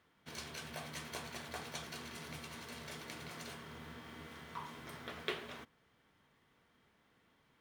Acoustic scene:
restroom